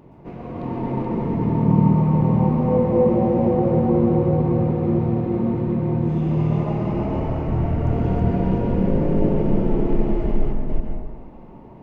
ambience music suitable for horror scenes
horror, omen